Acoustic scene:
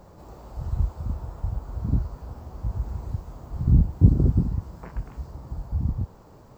residential area